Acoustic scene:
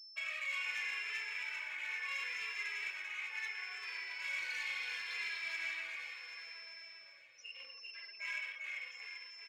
subway station